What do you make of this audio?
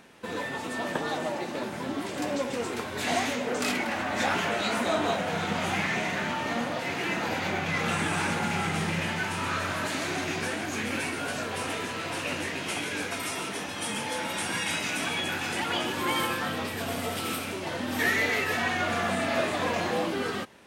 Tokyo - Mall 2
Generic Tokyo shopping mall atmos. Voices, background noise, various sounds coming from shops as I pass etc. Recorded in May 2008 using a Zoom H4. Unprocessed apart from a low frequency cut.
zoom, background, tokyo, ambience, shopping, mall, field-recording, japan, atmos, voice, h4